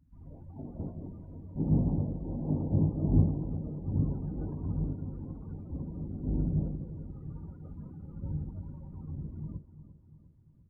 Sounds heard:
thunder, thunderstorm